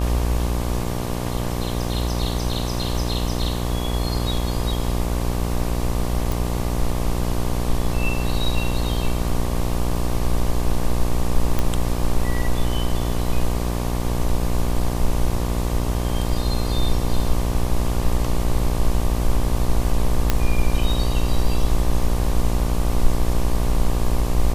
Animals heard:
Hermit Thrush, Ovenbird